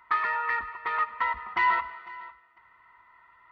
A little riff with a little bit of distorsion. It's a funny loop